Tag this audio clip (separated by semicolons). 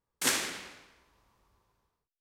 impulse-response; reverb